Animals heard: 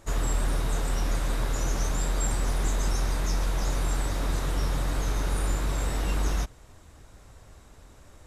Steely-vented Hummingbird